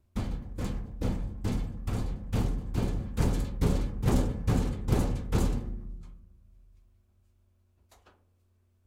Rhythmic beating on the outside of a washing machine which is a great way to sound like a mechanical device is malfunctioning. Lots of samples in this set with different rhythms, intensities, and speeds. This sounds like a washer rocking in place.
Recorded on a Yeti Blue microphone against a Frigidaire Affinity front-loading washing machine.